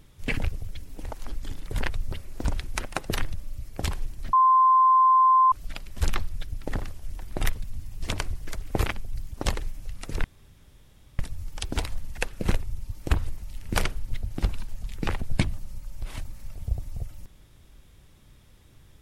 live recording of walking on a creaking, wood floor
field-recording, floor, footsteps, walk, wood